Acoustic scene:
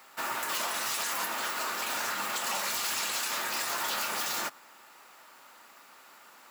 restroom